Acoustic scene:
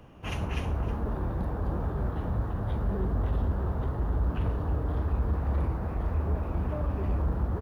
park